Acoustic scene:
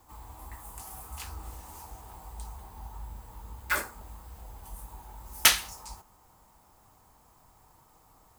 kitchen